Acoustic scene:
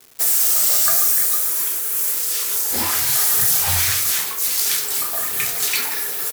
restroom